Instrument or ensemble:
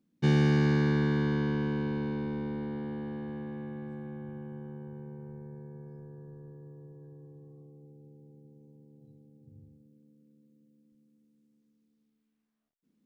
harpsichord